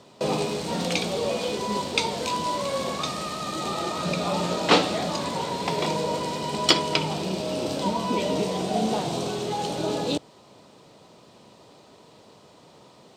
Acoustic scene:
restaurant